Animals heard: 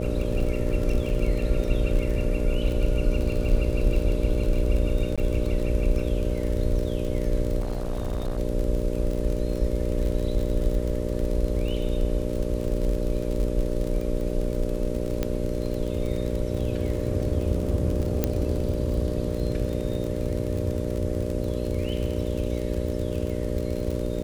Black-capped Chickadee, Great Crested Flycatcher, Northern Cardinal, Northern Flicker